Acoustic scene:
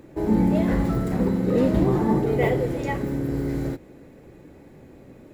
crowded indoor